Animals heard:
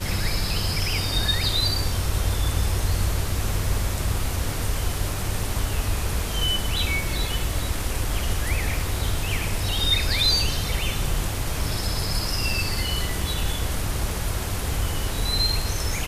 Black-headed Grosbeak, Hermit Thrush, Orange-crowned Warbler